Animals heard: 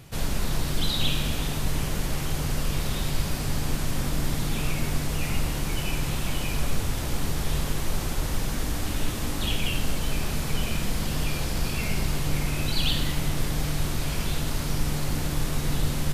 American Robin, Red-eyed Vireo